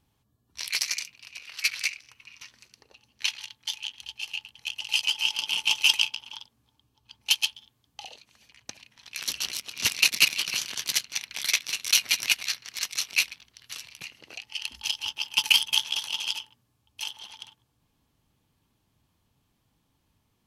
Pill Bottle & Pills
Pill bottle opened, pills emptied, put back inside, and bottle closed.